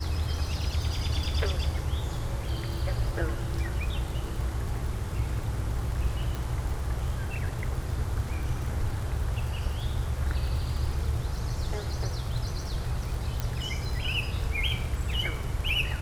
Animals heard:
American Robin, Common Yellowthroat, Eastern Towhee